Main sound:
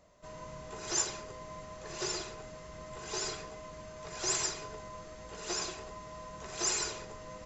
slide rail